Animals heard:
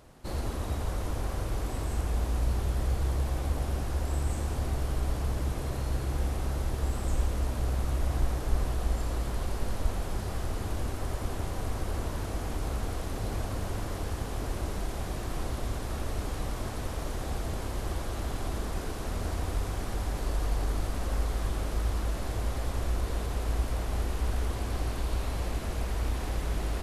unidentified bird